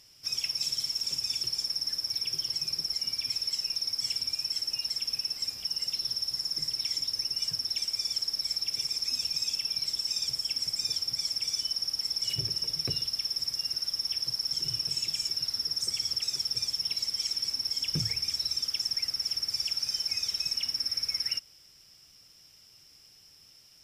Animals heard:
White-rumped Shrike